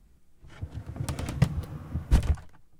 Opening File Cabinet - Foley
A large file cabinet being opened
cabinet, door, open